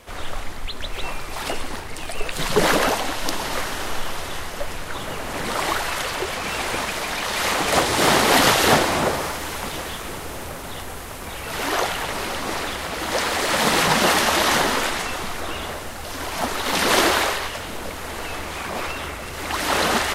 Atlantic Ocean, Ocean Waves Ambience sound
Atlantic ocean surf recorded on the beach right at the water's edge during an evening in September 2009. Some birds (plovers?) can be heard towards the end of the recording.